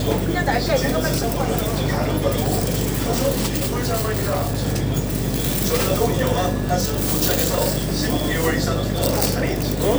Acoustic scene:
crowded indoor